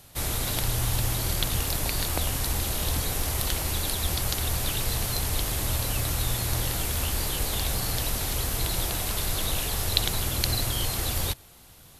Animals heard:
Eurasian Skylark